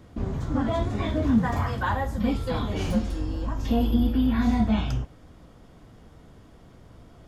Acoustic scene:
bus